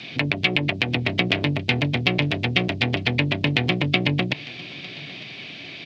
Midi sequence playing through a moog voyager with a couple parameter tweaks throughout clip. Might sound good in a full arrangement.